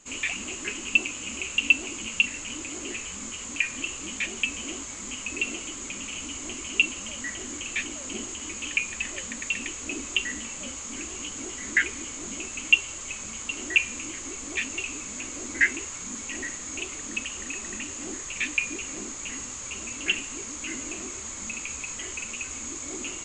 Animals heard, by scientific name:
Boana bischoffi, Leptodactylus latrans, Physalaemus cuvieri, Sphaenorhynchus surdus